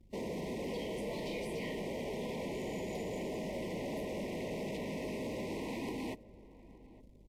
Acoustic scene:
subway